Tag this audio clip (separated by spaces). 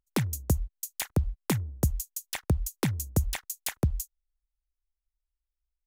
loop drum